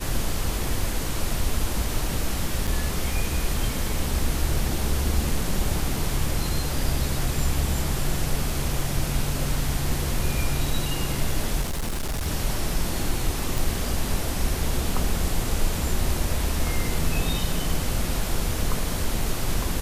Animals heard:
Golden-crowned Kinglet, Hermit Thrush